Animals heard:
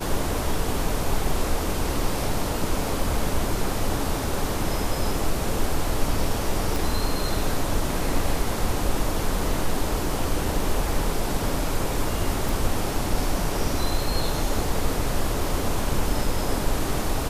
Black-throated Green Warbler